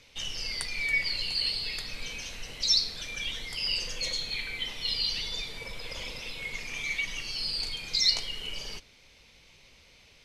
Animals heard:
Apapane, Hawaii Creeper, Warbling White-eye